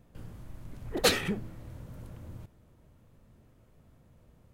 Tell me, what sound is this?
sneezing. Microphone used was a zoom H4n portable recorder in stereo.
ambient, field, Human, recording